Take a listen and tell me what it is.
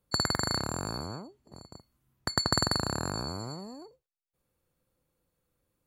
another bottle rec
percussivesounds, experimenting, bottles